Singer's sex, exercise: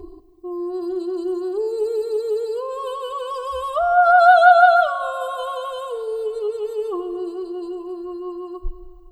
female, arpeggios